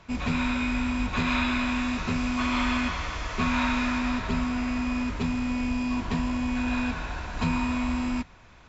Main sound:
slide rail